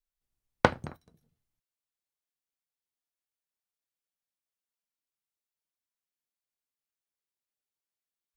OWI GlassBottle dropping
glass bottle dropping